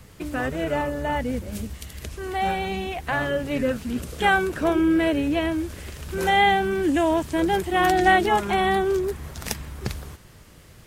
This is the first result of FastICA applied on this audio:
Full details about the process are in this scikit-learn tutorial I've written (the text is in Brazilian Portuguese):
ica, processed, sing, song, students, sweden, two, vocal, voices, worksong